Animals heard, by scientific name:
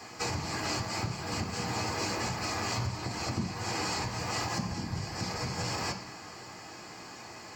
Cicada orni